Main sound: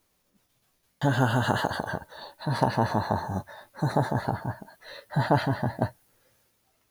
laughter